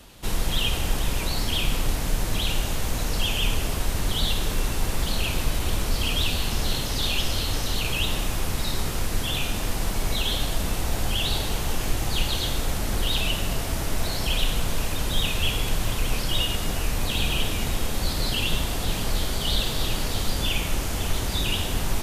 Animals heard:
Ovenbird, Red-eyed Vireo